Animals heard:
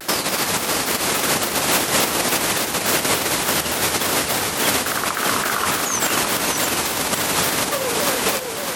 Northern Flicker, Pacific-slope Flycatcher